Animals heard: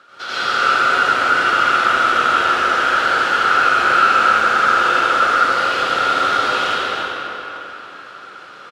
American Crow, Ovenbird, Red-eyed Vireo, Veery